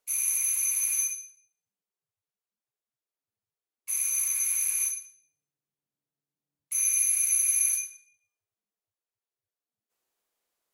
The doorbell in my apartment is so loud and obnoxious I decided to share my pain with the rest of the world, lol. In all seriousness, hopefully someone finds it useful for their production.
The first sample is the purest, with the last two I *attempted* some dampening, but the difference is really inaudible.
Recorded with Zoom H6 (XY capsule), minimal processing done (loudness normalization, slight panning rebalance, hi-pass @ 40hz).